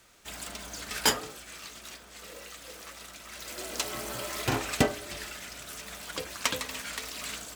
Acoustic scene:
kitchen